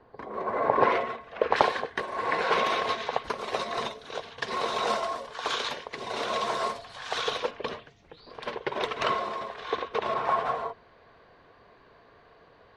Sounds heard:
engine